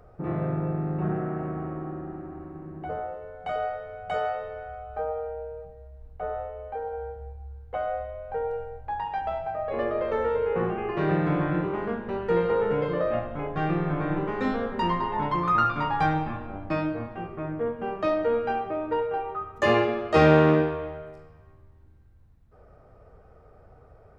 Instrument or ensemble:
solo piano